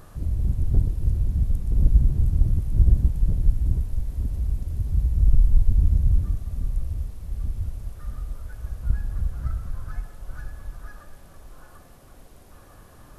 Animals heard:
Canada Goose